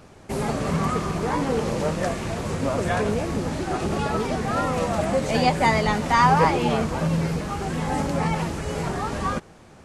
zoo waitinginline
Walking through the Miami Metro Zoo with Olympus DS-40 and Sony ECMDS70P. Waiting in line outside the zoo.
animals, field-recording, zoo